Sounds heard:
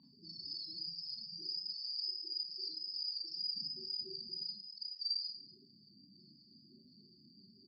cricket, insect, wild animals, animal